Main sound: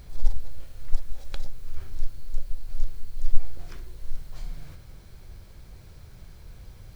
mosquito